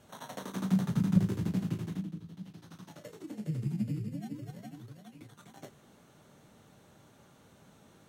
apoteg loop05
ancient bits of sound I had rendered a long time ago for a friend's music project I secretly collaborated on ;)
These are old programmed synthesizers with heavy effects, each one slightly different. And they're perfectly loopable if you want!